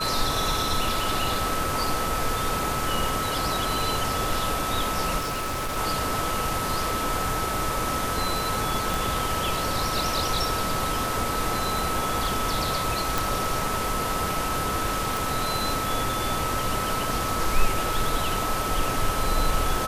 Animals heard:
Dusky Flycatcher, MacGillivray's Warbler, Mountain Chickadee, Spotted Towhee